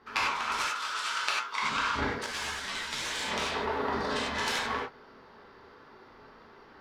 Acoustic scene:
restroom